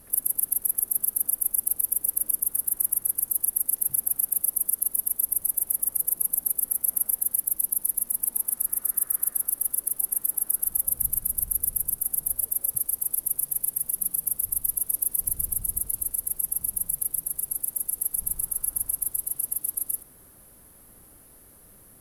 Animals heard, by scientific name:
Tettigonia viridissima